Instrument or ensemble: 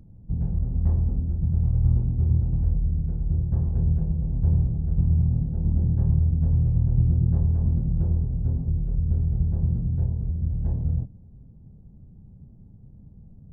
bass drum